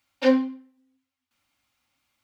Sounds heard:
bowed string instrument, musical instrument, music